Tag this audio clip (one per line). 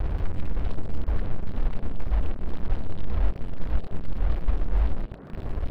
grass
crunch
footstep
gravel
walking
footsteps